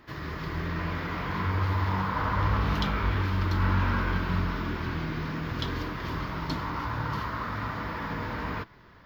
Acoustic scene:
street